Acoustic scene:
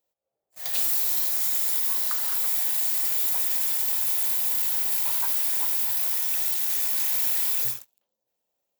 restroom